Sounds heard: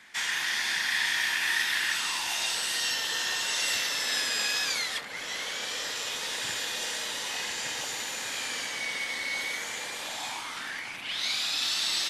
sawing, tools